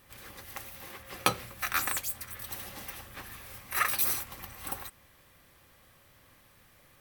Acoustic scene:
kitchen